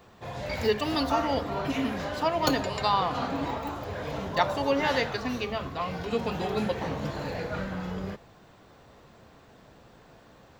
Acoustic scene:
crowded indoor